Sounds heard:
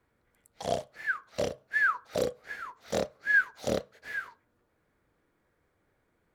breathing, respiratory sounds